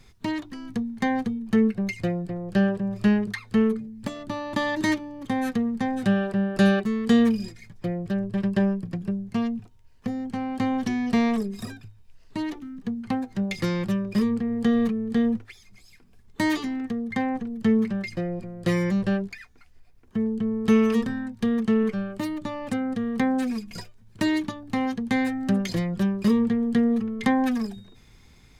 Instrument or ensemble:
acoustic guitar